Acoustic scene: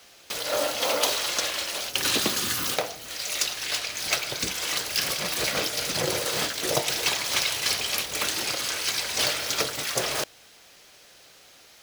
kitchen